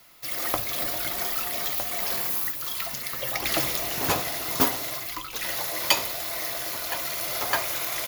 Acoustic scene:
kitchen